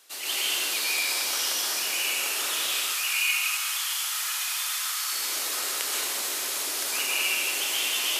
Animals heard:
American Crow, American Robin, Black-throated Blue Warbler, Hermit Thrush